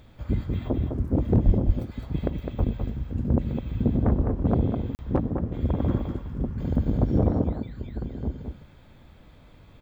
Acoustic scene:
residential area